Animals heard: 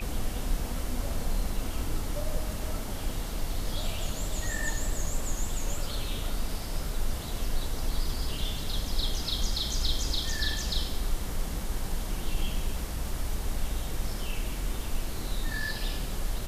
Black-and-white Warbler, Black-throated Blue Warbler, Blue Jay, Ovenbird, Red-eyed Vireo